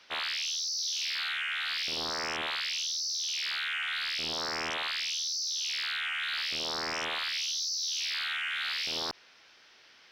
quantum radio snap118
Experimental QM synthesis resulting sound.